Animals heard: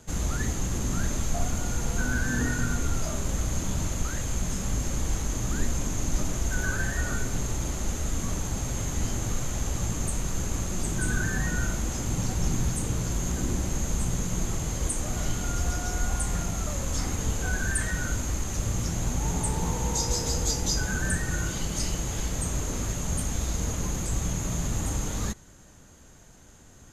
Long-tailed Manakin, Melodious Blackbird, Rufous-capped Warbler